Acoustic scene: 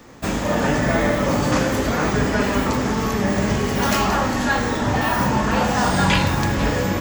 cafe